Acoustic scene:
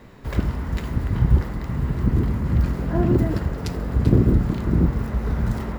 residential area